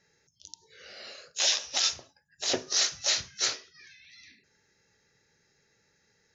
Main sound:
sniff